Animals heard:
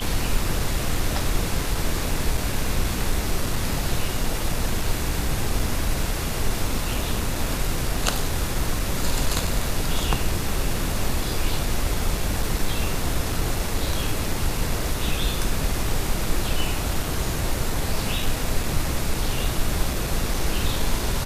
Red-eyed Vireo